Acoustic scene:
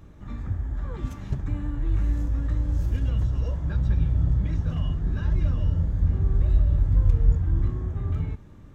car